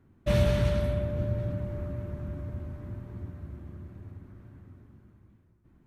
metal-gate-slam
The repercussions of hitting a metal pole with a small metal gate, at the bottom of a 10 story stairwell. Causes the gate to rattle and shake. Recorded with an iPhone 6.
clang, hit, impact, industrial, metal, metallic, percussion, pole, ring, stair, strike